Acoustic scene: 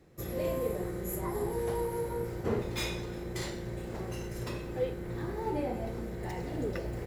crowded indoor